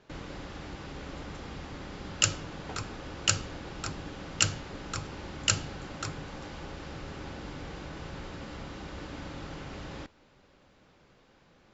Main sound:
valve